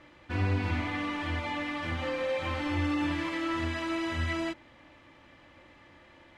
Kojiro's Trips (slow)
Strategy, FX, Cinematic, Powerful, Dramatic, Orchestral, Drums, Strings, Epic, Game, Octave, Loop, Movie, Percussion